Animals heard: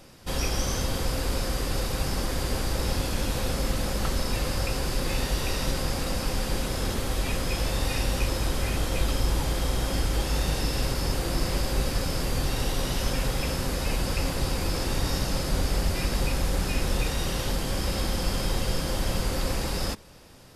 Tropical Kingbird, unidentified bird